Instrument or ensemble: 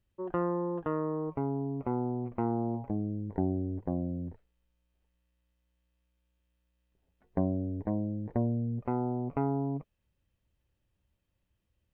electric guitar